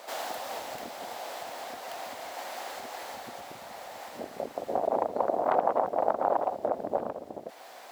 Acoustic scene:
park